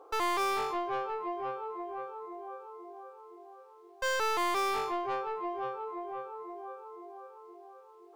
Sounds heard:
ringtone, telephone, alarm